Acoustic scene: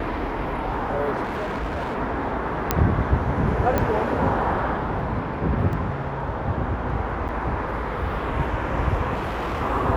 street